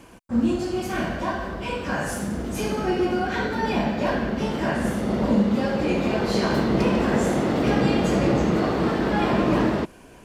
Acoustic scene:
subway station